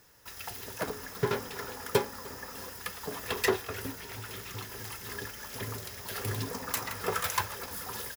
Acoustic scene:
kitchen